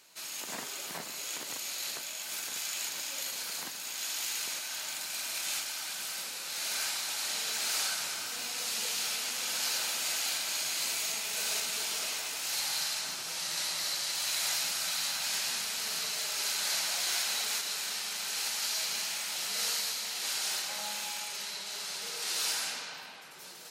Lifting a truss by pulling down heavy chains in a factory hall.
During the build up of an audio/video festival four people were pulling down heavy chains to lift a truss about 15 meters high, for the use of four beamers projecting down to the floor. Recorded in mono with iPhone 4 (Blue Fire app).
chain, chains, church, construction, factory, hall, heavy, hoist, iron, lift, lifting, lighting, metal, metallic, move, noise, pull, pulley, rise, rising, rope, stage, truss, venue